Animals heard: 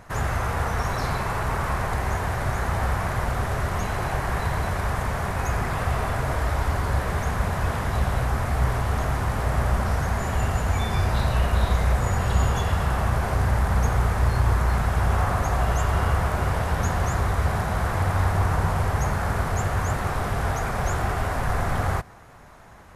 Northern Cardinal, Song Sparrow